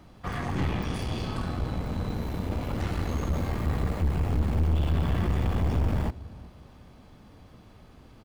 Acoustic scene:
subway station